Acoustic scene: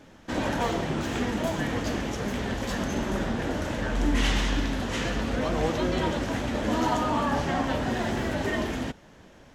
crowded indoor